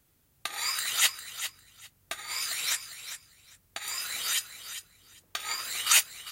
20080103.knife.sharpening
noise of a knife blade being sharpened
sharpening, sword, threatening, blade, knife